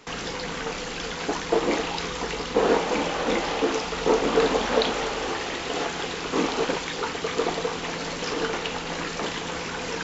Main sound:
pump